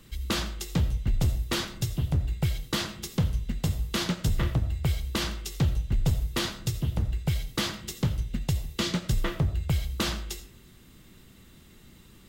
Heres a quality Fat "Street" beat ready for use in a aggressive Hip-Hop or Big-beat production.
Long sample containing subtle variations and a ending tail fx.
Lots of bass and sub in the kick, designed to bang hard in a car system.
PS:Would appreciate a link to interesting finished productions using it!